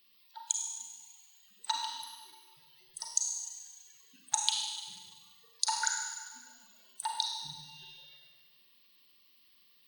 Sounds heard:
drip, water, liquid